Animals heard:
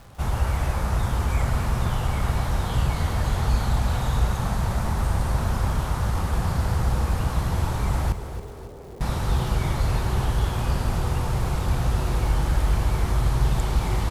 Northern Cardinal